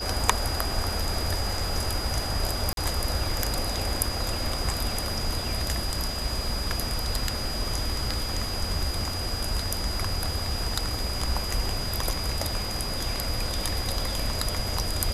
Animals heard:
Northern Cardinal